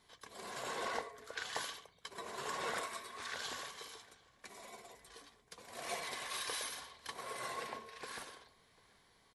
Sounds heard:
engine